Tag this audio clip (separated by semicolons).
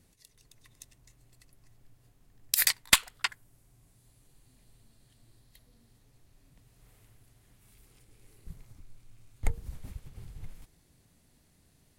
crunch; mic; movement; transient; microphone; crush; field-recording; struck; hands; dreamlike; sound-design; percussive; foley; compact